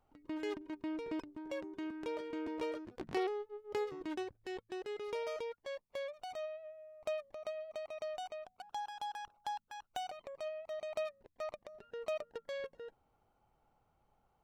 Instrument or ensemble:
acoustic guitar